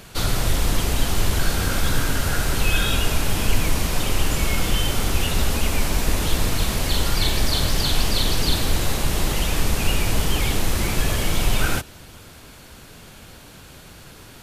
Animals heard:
American Crow, American Robin, Ovenbird, Red-eyed Vireo, Wood Thrush